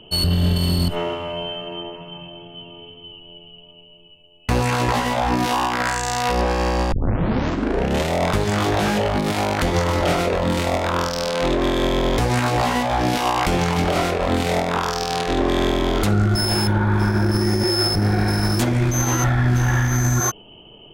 soundnumber DOG41000% dedicatedtoola3hairislong
Dog, horse, Alien, King, EL, sound